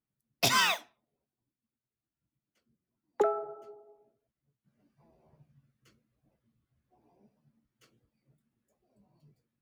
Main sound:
cough